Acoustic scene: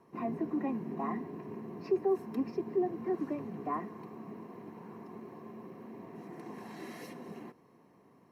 car